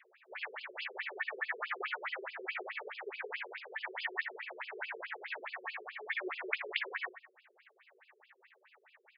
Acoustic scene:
cafe